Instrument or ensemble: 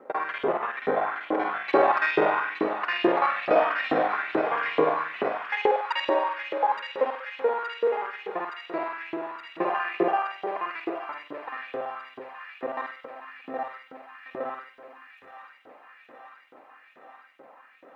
solo piano